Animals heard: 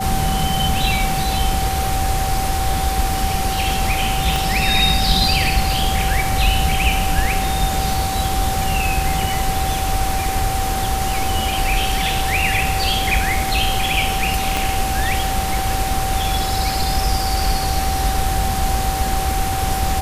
Black-headed Grosbeak, Orange-crowned Warbler